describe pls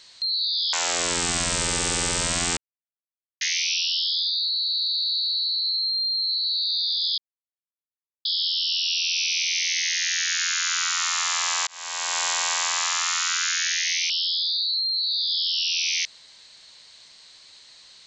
Long high pitch scream like noise with low frequency FM and high frequency AM.
high-pitch, scream